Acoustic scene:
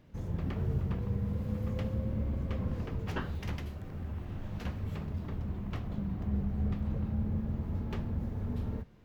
bus